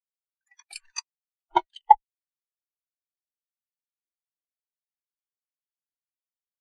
This was done for a play.